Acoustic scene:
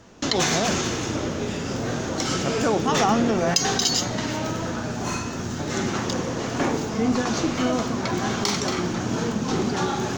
crowded indoor